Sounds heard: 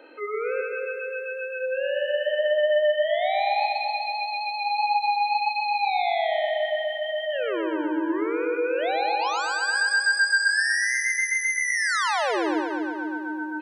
musical instrument, music